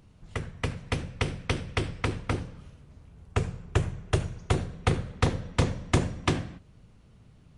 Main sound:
hammer